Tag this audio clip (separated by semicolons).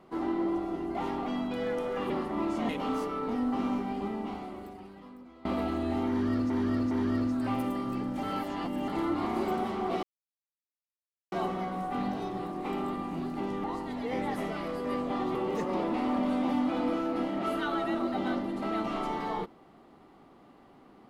Street; Ambience; Crowd; Night; Feast; People; Mess; Summer; Guitar